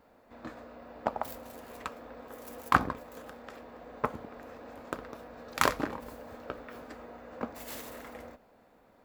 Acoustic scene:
kitchen